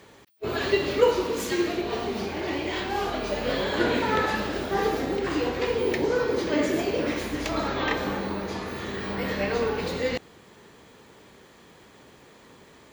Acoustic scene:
cafe